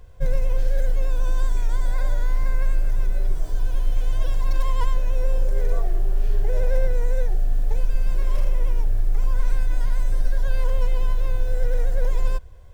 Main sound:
mosquito